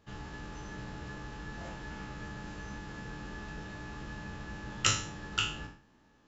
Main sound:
valve